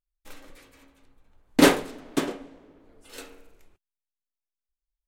Recorded in an abandoned factory in Dublin.
bang, clang, crash, factory, industrial, metal, noise